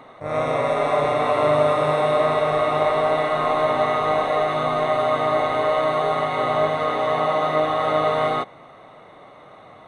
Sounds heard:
singing, musical instrument, human voice, music